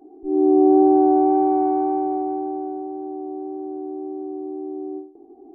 minimoog vibrating F#4
Short Minimoog slowly vibrating pad
short-pad, electronic, synth, pad